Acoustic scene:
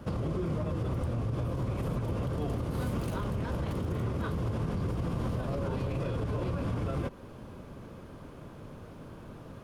subway